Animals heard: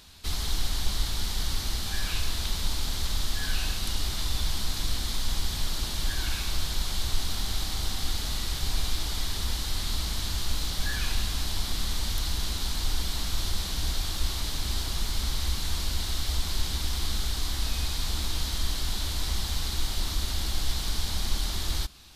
Blue Jay